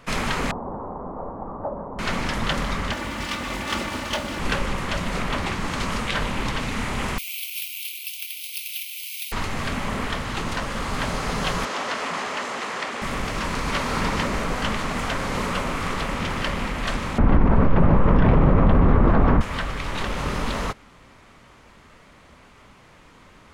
Wnd&Wvs&Msts
Windy day by the shore, near the boatyard. Processed. DR-05
Wind, sailboat-rigging, Ocean, processed, Waves, aluminium, sailboat-masts